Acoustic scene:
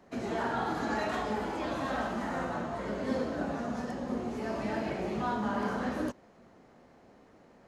crowded indoor